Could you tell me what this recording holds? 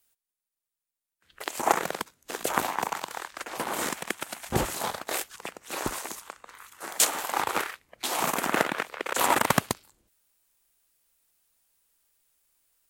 Walking in the snow.
walking, Panska, footsteps, snow